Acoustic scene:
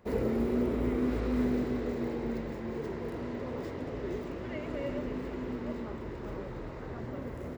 residential area